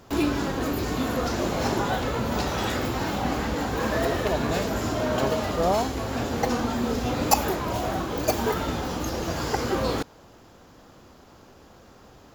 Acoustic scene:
restaurant